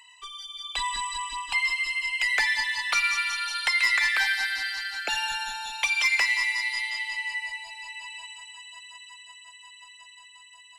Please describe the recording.
Micron Sounds Pack
Acid Like Bass
Random Synthy Sounds . .and Chords
and Some Rhythms made on the Micron.
I'm Sorry. theres no better describtion. Im tired
acid, alesis, ambient, base, bass, beats, chords, electro, glitch, idm, kat, leftfield, micron, synth